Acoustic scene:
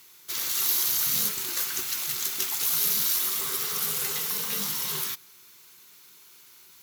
restroom